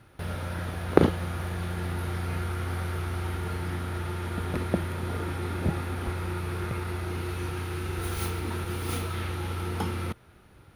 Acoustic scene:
restroom